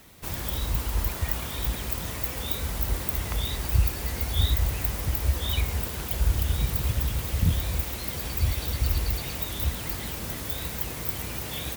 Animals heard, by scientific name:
Barbitistes fischeri